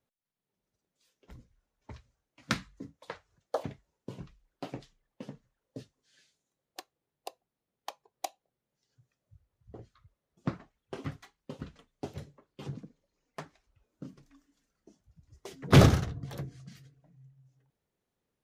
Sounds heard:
footsteps, light switch, window open close